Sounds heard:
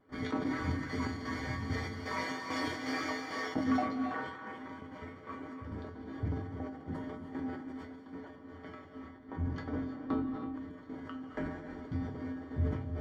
door open close, footsteps, running water